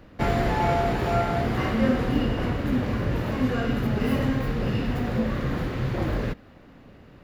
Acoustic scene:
subway station